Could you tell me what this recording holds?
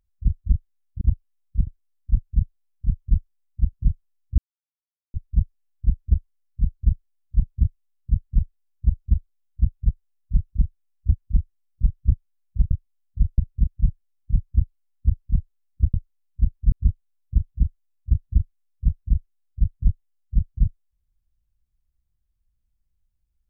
heartbeat-80bpm-limited
A synthesised heartbeat created using MATLAB. Limited using Ableton Live's in-built limiter with 7 dB of gain.
heart-beat, heart, heartbeat, body, human, synthesised